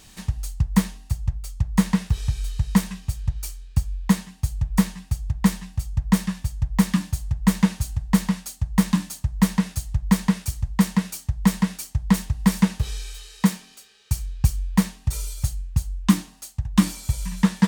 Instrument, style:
drum kit, rock